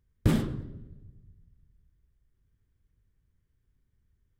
EQ'ed and processed C1000 recording of a metal door hits. I made various recordings around our workshop with the idea of creating my own industrial drum kit for a production of Frankenstein.